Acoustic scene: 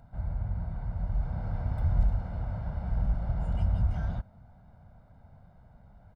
car